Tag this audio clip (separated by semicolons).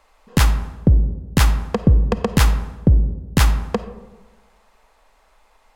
acid; beat; drummachine; groove; house; rhythm; Roland; techno; TR-909